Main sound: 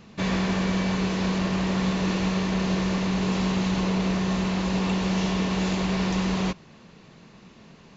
pump